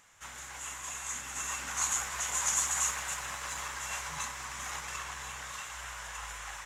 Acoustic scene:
restroom